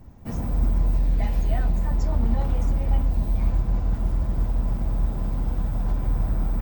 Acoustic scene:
bus